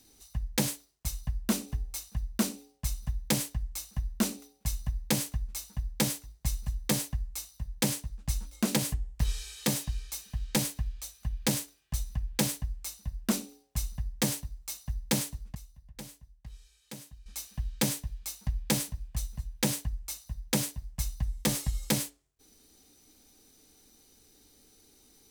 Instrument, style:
drum kit, pop